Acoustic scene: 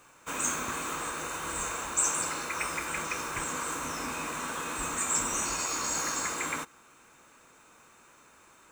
park